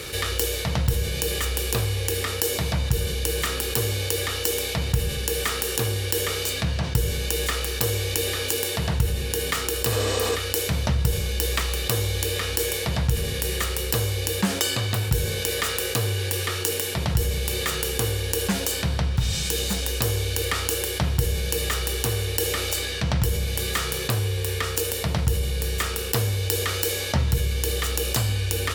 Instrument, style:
drum kit, latin